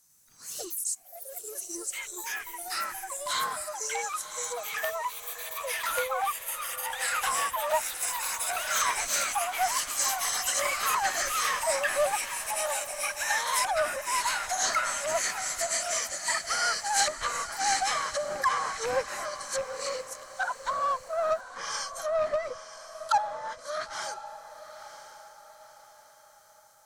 horror: whispers and heavy breathing
request, vocal, english, whispering, scared, heaving, women, horror, voice, female, breathing, girl, fear, game, worried, movie